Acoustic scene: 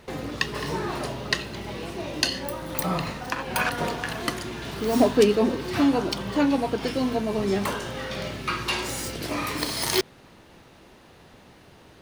restaurant